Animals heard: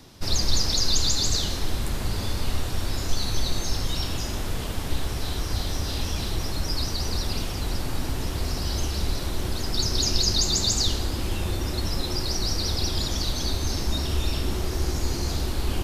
Chestnut-sided Warbler, Indigo Bunting, Ovenbird